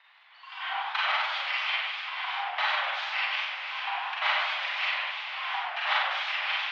Recording of a 1970's model of a foil ribbon machine, used to create 1st, 2nd, 3rd, place ribbons, etc... Nice untouched mechanized, industrial sound
air, bang, continuum-4, industrial, mechanical, metal, sound-museum, steam